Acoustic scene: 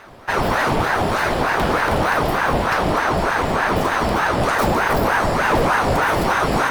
subway station